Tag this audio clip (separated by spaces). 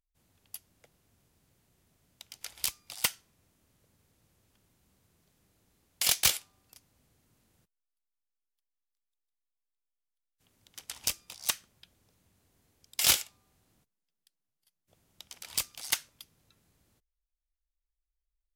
camera film x700 minolta